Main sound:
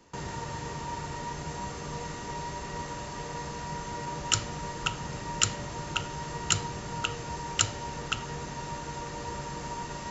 valve